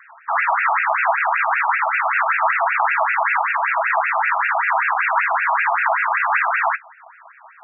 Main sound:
fan